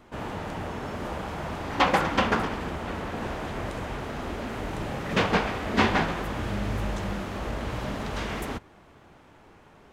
Walking in New York City (Lexington Ave)
Walking down Lexington Avenue, NYC. Sound of traffic, sirens, people walking and pushing suitcases.
Avenue, Cars, City, Field-recording, Lexington, Manhattan, New, NYC, Sirens, Street, suitcases, Traffic, Urban, York